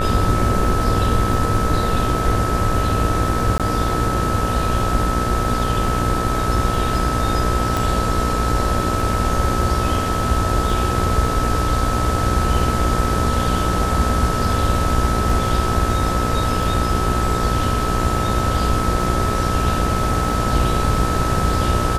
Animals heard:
Red-eyed Vireo, Song Sparrow